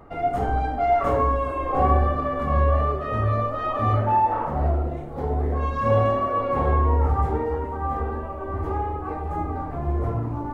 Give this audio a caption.
Recorded in the New Orleans French Quarter during early August 2017.
jazz, New, Orleans, street